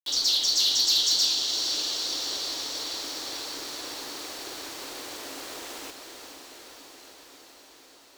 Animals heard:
Ovenbird, Ruffed Grouse